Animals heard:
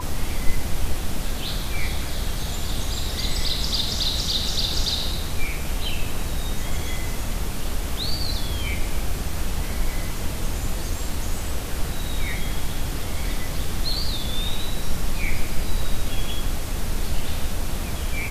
Black-capped Chickadee, Blackburnian Warbler, Eastern Wood pewee, Ovenbird, Veery